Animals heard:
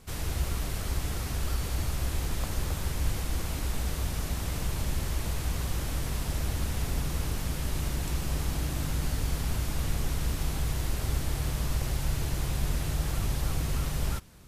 American Crow